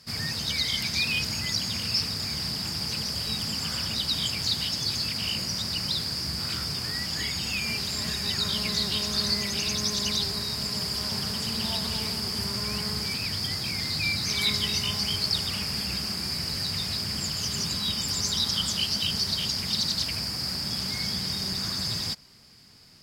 20210625.summer.twilight
Peaceful nature ambiance in a forested, rural area in N Spain, with many birds calling, crickets chirping, and some occasional bee buzzing. Recorded near Perapertú (Palencia Province, N Spain) using a matched Stereo Pair (Clippy XLR, by FEL Communications Ltd) into Sound Devices Mixpre-3.